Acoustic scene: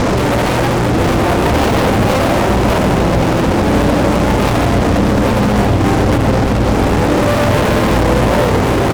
cafe